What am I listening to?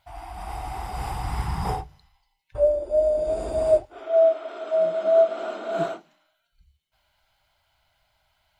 Some blowing sounds created by my own mouth. Recorden on Blue Yeti.